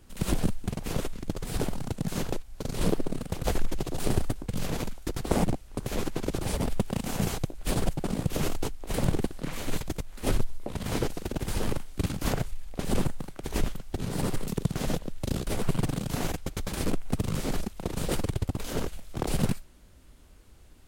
fotsteg mjuk snö 4
Footsteps in soft snow. Recorded with Zoom H4.
footsteps, soft